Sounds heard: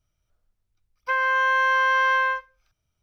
wind instrument and woodwind instrument, musical instrument, music